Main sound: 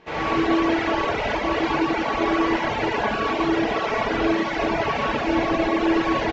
fan